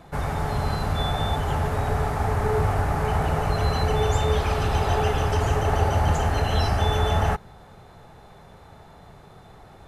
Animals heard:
Black-capped Chickadee, Northern Flicker